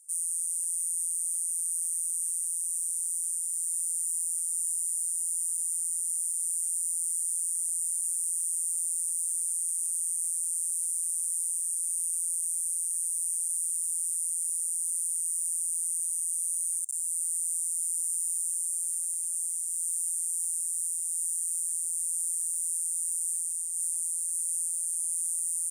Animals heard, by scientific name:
Diceroprocta eugraphica